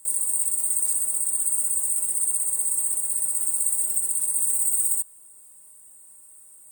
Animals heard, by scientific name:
Tettigonia viridissima